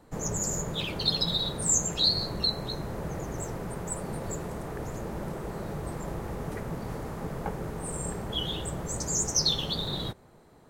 First recording I did with an Olympus LS-11 recorder. Not much difference to the LS-10.
Robin in Perthshire / Scotland.